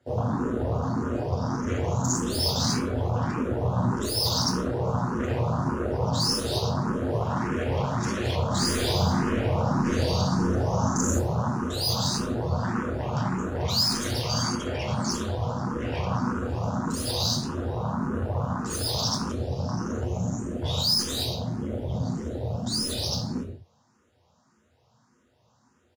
EasternPhoebeCreeksideApril10th2013LakeMurphysboro
A recording of an Eastern Phoebe, made near a creek in a typical Midwest Oak/Hickory/Sycamore forest.
This very unique, two-note call, which you may have heard before, is, in my opinion, very beautiful despite it's short duration. Despite this bird's non-colorful plumage, his song makes up for it!
Recording made on April 10th, 2013 around 6:45 in the morning about 15 feet from a small creek. My recorder, the Zoom H4N, was mounted on a tripod in the middle of the creek. I was using the H4N's built-in microphones. Volume level was 80 (on a scale of 100 being the maximum)